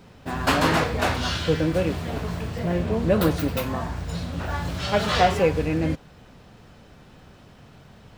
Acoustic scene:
restaurant